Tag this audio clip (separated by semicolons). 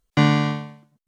Alert; Design; High; Keyboard; Long; Minimal; Notification; Off; On; PSR36; Reward; Short; Sound; Synth; Vintage